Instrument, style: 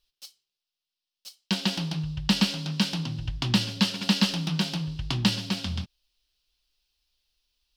drum kit, rock